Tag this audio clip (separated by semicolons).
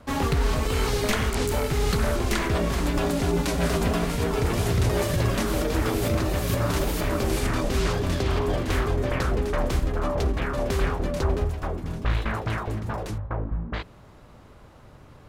music; synthesis